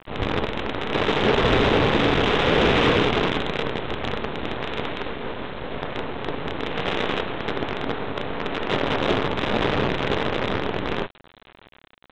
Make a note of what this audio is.
At the beach, waves hitting up against rocks. Some wind noise.